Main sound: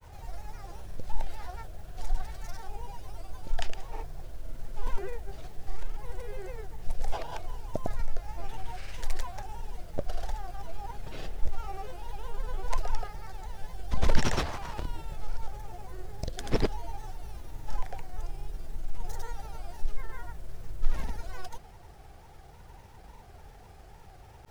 mosquito